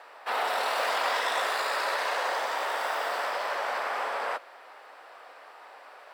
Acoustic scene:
residential area